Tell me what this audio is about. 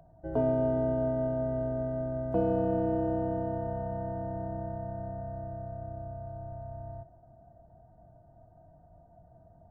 Gong Pause 3x
This is a real 1960's Wandel & Goltermann electromechanical four-tone gong. Gongs like this were in use in the PA systems of German public buildings like schools and theaters to indicate begin and end of pauses. Recorded directly (no microphone) from its internal magnetic pickup. Four tones descending, repeated twice.